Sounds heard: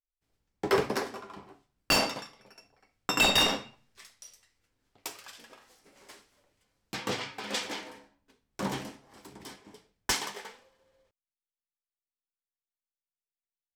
chink and clink, glass